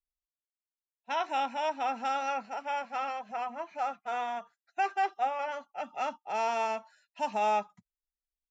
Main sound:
laughter